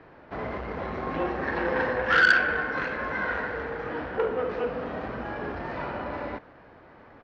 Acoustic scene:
crowded indoor